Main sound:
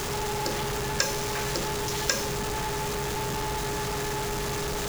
valve